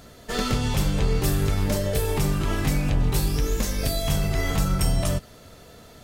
Original Music loop at 126 BPM Key of E minor.